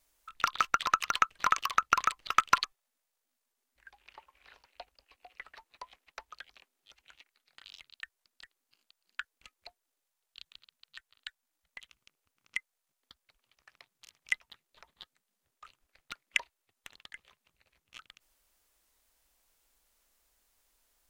Recording of a cactus being plucked and stroked by its owner. Sounds like clicks as each spine is plucked. The cactus belongs to Greg Jenkins who has been playing it for some years. It has two piezo contact mics glued to it, which were recorded to left and right channels. The file has been normalized and I edited out a few silent passages. Recorded with a Tascam US-224 into AudioMulch.
cactus, click, contact-mic, purist